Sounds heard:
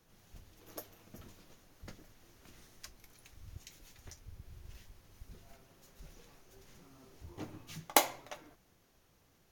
footsteps, light switch